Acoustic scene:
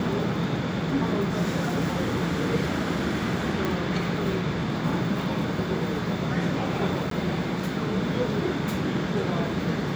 subway station